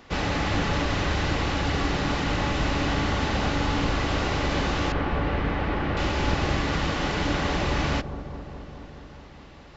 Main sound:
fan